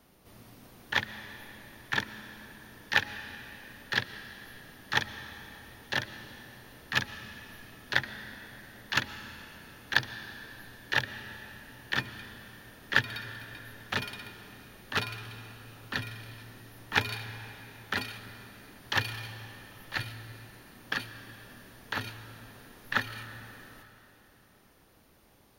Timex analog office clock, rear perspective, more pronounced mechanical ticks with occasional second hand vibration
Recorded in mono 44.1/16 from an Earthworks SR69 into a Zoom H4n, trimmed with a bit of gain boost and a bit of noise filtering